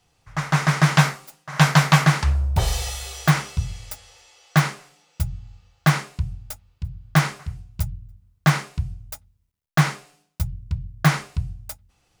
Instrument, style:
drum kit, rock